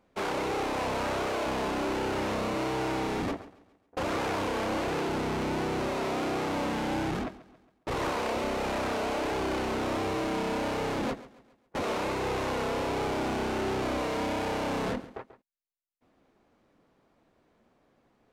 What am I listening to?
loud growling guitar. I get an arrival/announcement feel from it. Made with a Line6 POD with many internal effects added. no amps just distortion pedal, tube screamer. removed speaker cabinets from sound set up. has a growler (modular) pedal. all done through POD HD500
industrial, scary, heavy